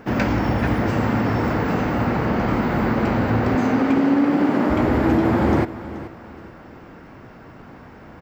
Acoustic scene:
street